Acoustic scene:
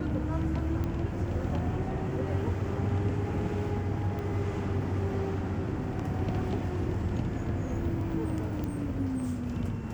bus